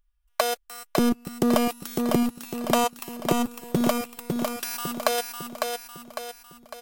Glitchy StepsDisturbet 102bpm
ABleton Live Synthesis
glitch, loop, drum